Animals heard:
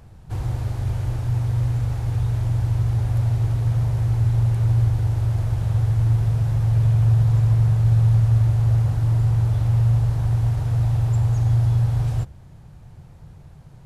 Black-capped Chickadee